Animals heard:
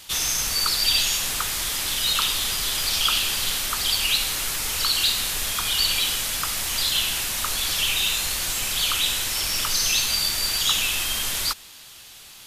Black-throated Green Warbler, Ovenbird, Red-eyed Vireo, Unknown Mammal